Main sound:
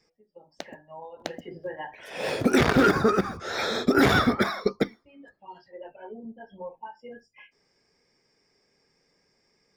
cough